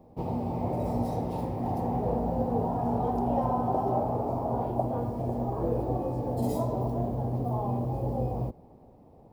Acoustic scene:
cafe